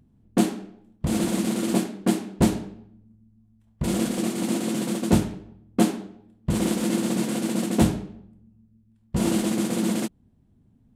13 drum cadences
Welcome to Rome. We needed some drum cadences for Julius Caesar and I was unable to find any i really liked so we grabbed our orchestra drummer here at the theater and we came up with 13 different cadences for us including JFK's funeral march.
most are done on snare and then again on a single tom, easily looped for duration. They have no verb on them so you can add as you desire for your space
I like to know it's helping a fellow sound designer out.
cadences, drum, drums, military, percussion, toms